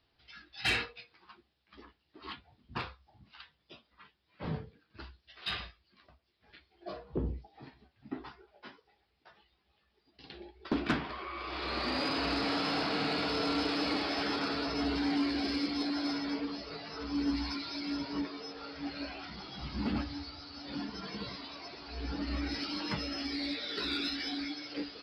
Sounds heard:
cutlery dishes, footsteps, vacuum cleaner